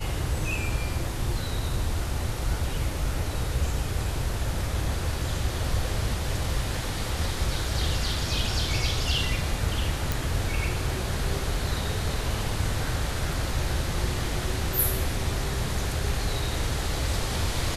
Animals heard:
American Robin, Ovenbird, Red-winged Blackbird